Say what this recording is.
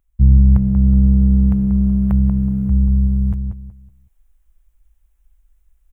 Acid one-shot created by remixing the sounds of